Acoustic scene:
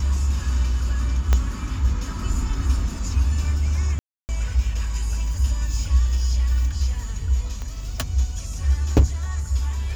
car